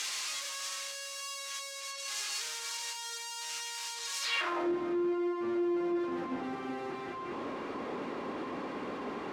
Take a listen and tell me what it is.
Two pairs of trumpets randomly burst out pentatonic movements in a fixed rhythm while a solo trumpet swells above them, with the pentatonic tonal center shifting occasionally. This is totally synthetic, output from an AnalogBox 2.41 circuit that I built as a way of toying with some ideas for how to generate a decent-sounding trumpet. There are no samples involved in the synthesis, as it is accomplished by low-level oscillators, delays, filters, and such things as that. One of the interesting aspects of this experiment is that I got much better results (as in this circuit) by letting what I call the "attack burble" (the brief modulations of the waveform at the onset) be controlled by a resonant delay. The accompanying trumpets and the solo trumpet use somewhat different circuits, and they are not interchangeable, surprisingly.
abox, brass, fanfare, music, synthetic, trumpets